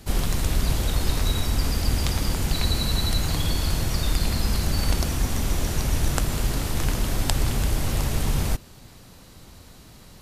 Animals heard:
Winter Wren